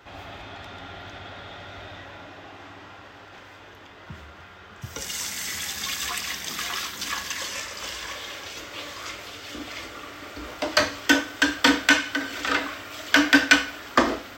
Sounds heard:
cutlery dishes, microwave, running water